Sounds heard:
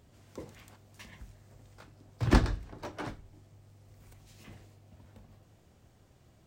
footsteps, window open close